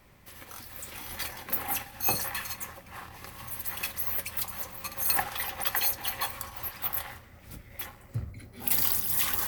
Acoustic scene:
kitchen